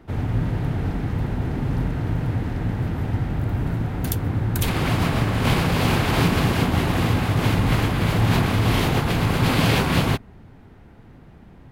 Car window
Several levels of opened window of a car